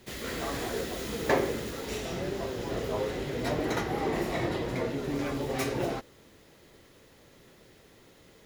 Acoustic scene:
crowded indoor